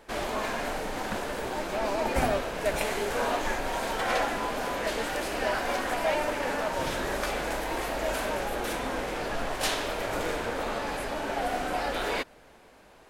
foodmarket barcelona ambience 3
market, food, central, mercado, barcelona, cars